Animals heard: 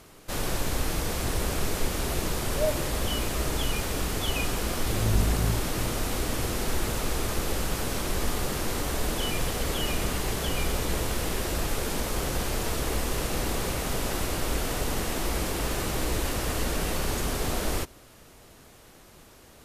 American Robin